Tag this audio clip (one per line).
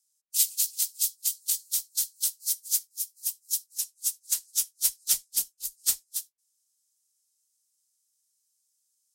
papaver
drum
shot
shaker
foley
one
perc-sound
shake
opium
percussion
perc-hit
groove
steady
gentle
shaking
poppy
drum-hit
nature
rhytm
rhythm
realistic
seeds